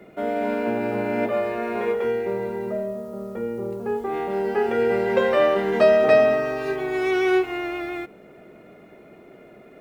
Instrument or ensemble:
accompanied violin